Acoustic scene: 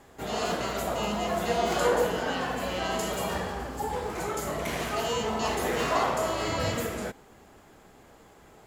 cafe